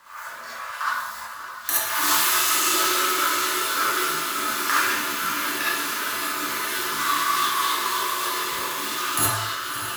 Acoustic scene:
restroom